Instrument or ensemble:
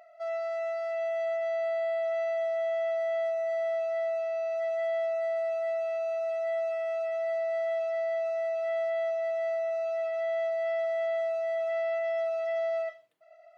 baroque soprano recorder